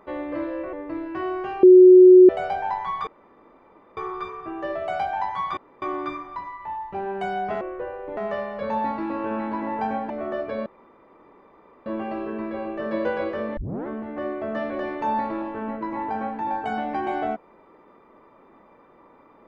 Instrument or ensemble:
solo piano